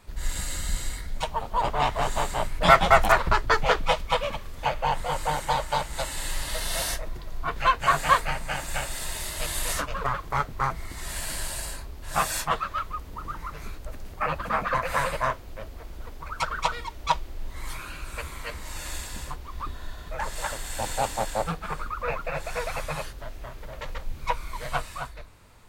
Hanhet kaakattavat / Geese honking
Pieni parvi hanhia kaakattaa ja sähisee vilkkaasti.
Paikka/Place: Suomi / Finland / Siuntio
Aika/Date: 10.08.1995